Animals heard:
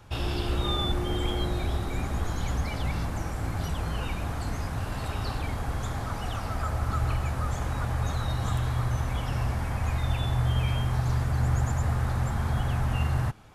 Black-capped Chickadee, Canada Goose, Gray Catbird